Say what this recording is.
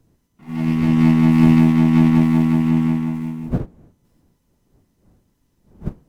A real cello playing the note, E2 (2nd octave on a keyboard). Fifth note in a chromatic C scale. All notes in the scale are available in this pack. Notes, played by a real cello, can be used in editing software to make your own music.